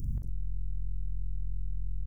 Louder pewing sound
Created using BFXR.
robot, decimated, arcade, 8-bit, machine, chip, game, computer, video-game, chippy, lo-fi, noise, retro